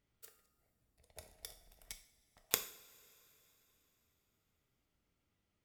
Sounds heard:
camera, mechanisms